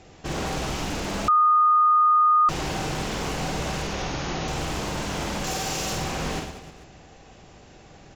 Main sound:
fan